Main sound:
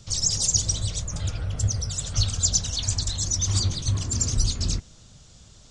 truck